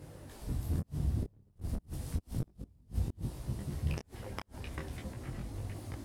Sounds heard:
wind